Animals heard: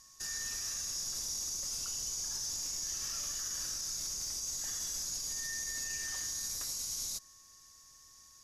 Cinereous Tinamou